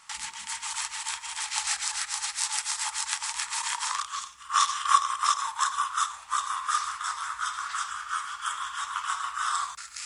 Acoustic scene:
restroom